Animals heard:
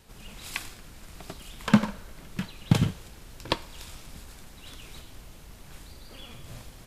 Red-eyed Vireo